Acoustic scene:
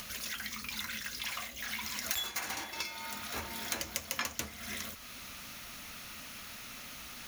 kitchen